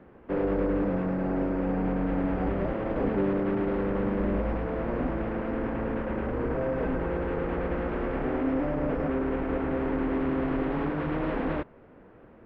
Ambient level / location sound 4
Level sound, ambient.
ambiance, ambient, anxious, background, background-sound, creepy, disgust, disgusting, drone, dying, evolving, experimental, fear, Gothic, haunted, horror, level, light, loading, location, nature, pad, scary, sinister, soundscape, stalker